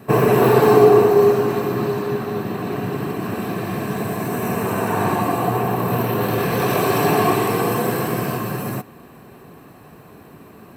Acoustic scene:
street